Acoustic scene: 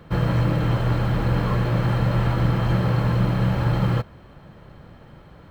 elevator